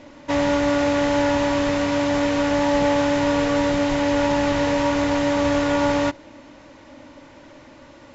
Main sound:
fan